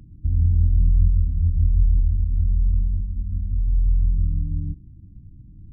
Drone horror music #1
ambiance, Ambience, Ambient, Atmosphere, Creepy, Dark, Dreamscape, Drone, Eerie, Evil, Ghost, Horror, Scary, Sound-Design, Spooky, Strange, Wave, Wind